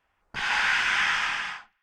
An alien or monster yell. This could be used for a sci-fi film or game.
alien, yell